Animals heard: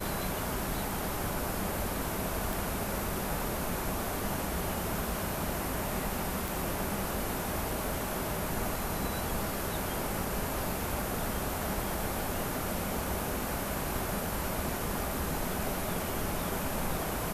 Gray-crowned Rosy-Finch, Rock Wren, White-crowned Sparrow